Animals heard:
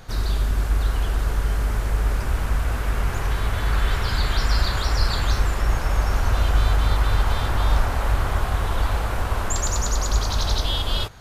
Black-and-white Warbler, Black-capped Chickadee, Common Yellowthroat, Ovenbird, Red-eyed Vireo